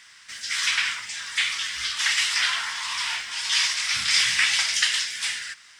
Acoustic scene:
restroom